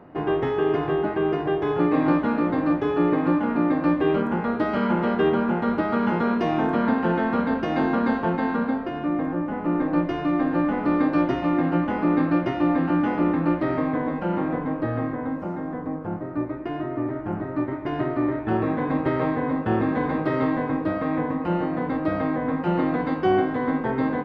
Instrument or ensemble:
solo piano